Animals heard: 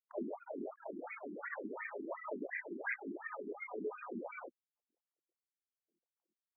Bronze-winged Parrot